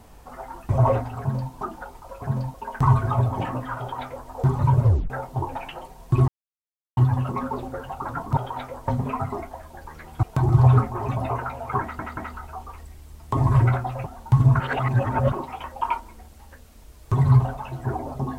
Boyler air water
This sounds come from a boyler water flow down.
air-bubble, Boyler, water